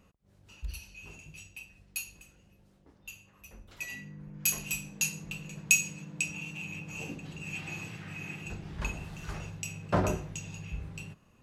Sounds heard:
cutlery dishes, microwave, toilet flushing